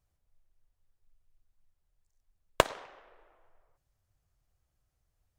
Gun Shots - Pistols
I happened to hear from indoors some of my family members shooting guns outside. So I followed inspiration, wired a Kam i2 into my Zoom H4N, and recording them shooting a target. It sounds pretty good, though it's in mono. The guns were a .22 Beretta (the smaller sounding one) and a 9mm Cobra (the louder one towards the end).
gun, firearm, shot, cobra, outdoors, beretta, pistol, 22, shooting, 9mm